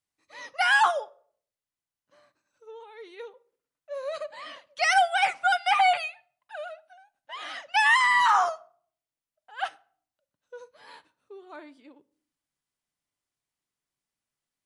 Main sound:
crying